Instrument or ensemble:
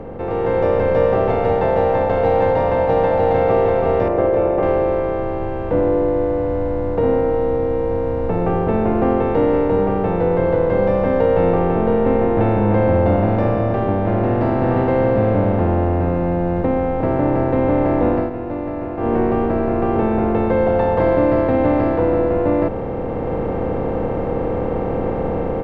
solo piano